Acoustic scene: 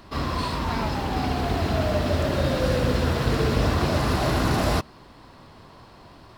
street